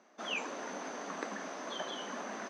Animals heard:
Rufous-breasted Wren, Yellow-throated Euphonia